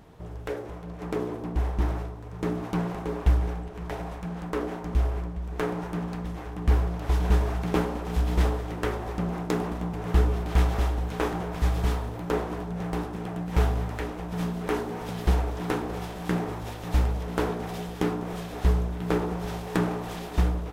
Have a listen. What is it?
impro binaire 140
4/4 daf impro with rode NT4 mic, presonus preamp